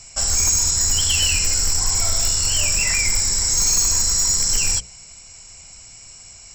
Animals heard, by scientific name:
Physalaemus cuvieri